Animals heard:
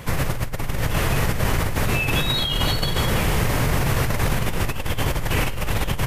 Hermit Thrush, Scarlet Tanager